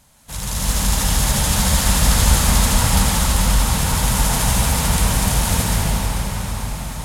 This is the recording field watering sprinklers.
Recorded with Sound Devices 302 + 2x Primo EM172 Omnidirectional mics.
field, field-recording, sprinkler, water, watering